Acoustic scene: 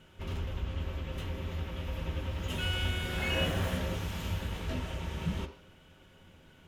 bus